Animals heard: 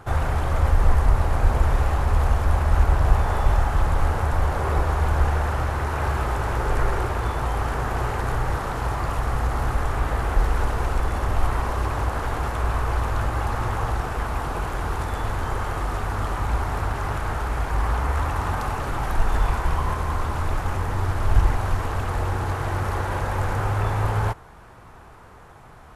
Black-capped Chickadee